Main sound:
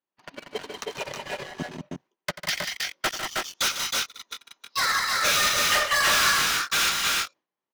sneeze